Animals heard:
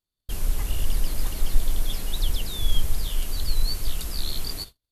Erckel's Francolin, Eurasian Skylark